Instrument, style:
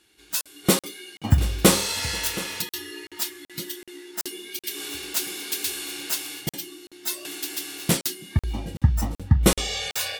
drum kit, jazz